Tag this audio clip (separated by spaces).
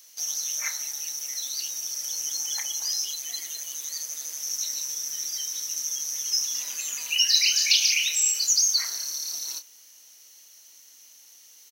birds nightingale south-spain